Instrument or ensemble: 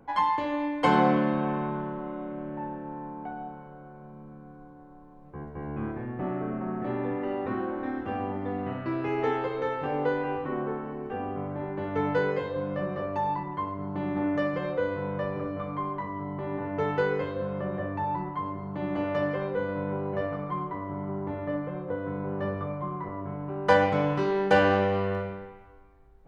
solo piano